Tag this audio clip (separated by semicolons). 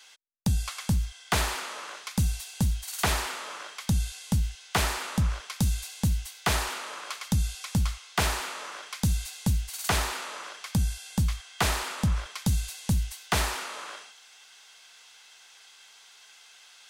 140; beat; bpm; drum; Dubstep; free; good; loop; mastering; mix; quality